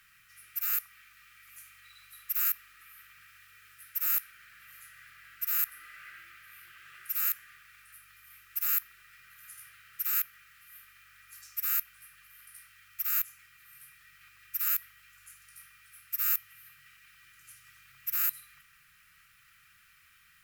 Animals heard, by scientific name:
Ephippiger diurnus